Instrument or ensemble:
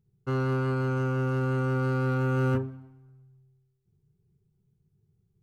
contrabass